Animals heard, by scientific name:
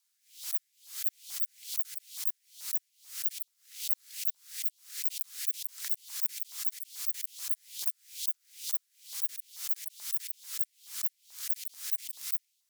Phaneroptera falcata